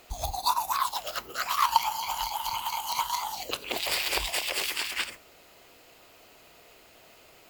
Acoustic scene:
restroom